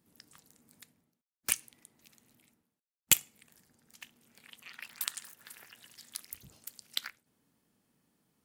Impacts Slushy Orange 001
A series of slushy, splattery impacts made by punching watermelons. Great for fleshy, crunchy, disgusting moments!
gush, watermelon, human, flesh, crunch, slush, splatter, guts, splat, splash, fruit, impact, gross, blood, punch, bones